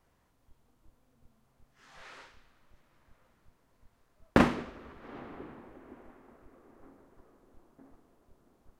A single fireworks rocket. Recorded with a Zoom H1.
fire-works, rockets, explosion, boom, new, bomb, firecrackers, bang, new-years-eve, fireworks, year, rocket